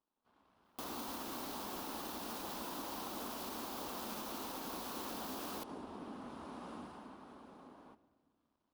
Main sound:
waves